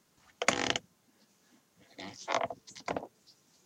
Desk chair squeaking.
Squeak, Squeaking, Chair